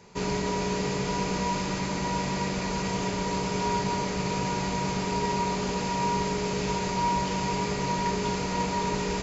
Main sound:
pump